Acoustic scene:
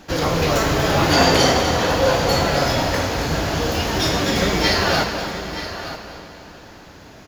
crowded indoor